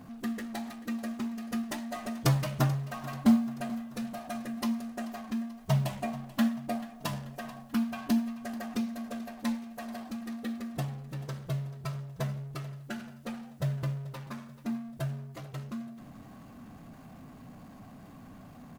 Two Drum Improv 1 Jan 2019 2
A further re-working of the two-drum beat track.
beat, djembe, drum, groove, multitrack, rhythm